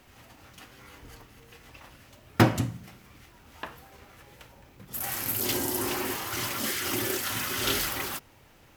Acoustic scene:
kitchen